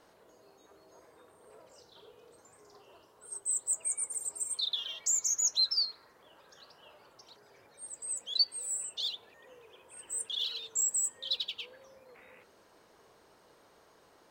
This is a European robin singing. It was recorded on the morning of 17th February, 2018 at Wrabness in Essex, UK. Recorded using a Sennheiser K6/ME66 attached to a Zoom H5.
The recording was edited with Audacity. No changes have been made to volume, pitch, etc. The only editing done has been to remove unwanted sounds. This has resulted in some shortening of intervals.
birdsong, European-robin, field-recording, nature